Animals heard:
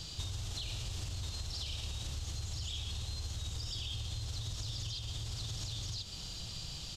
Black-capped Chickadee, Ovenbird, Red-eyed Vireo